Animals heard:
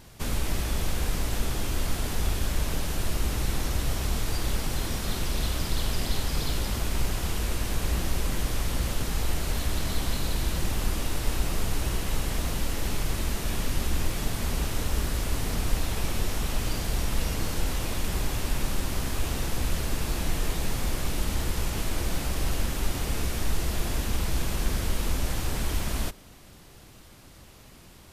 Ovenbird